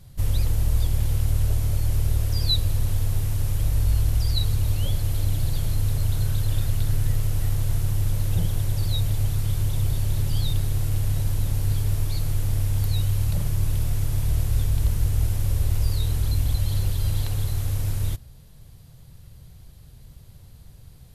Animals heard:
Hawaii Amakihi, Warbling White-eye